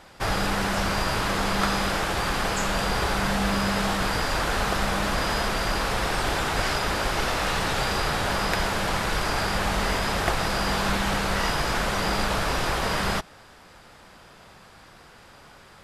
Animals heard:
Rufous-capped Warbler